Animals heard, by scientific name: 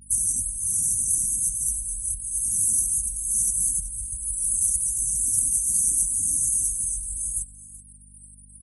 Pterophylla camellifolia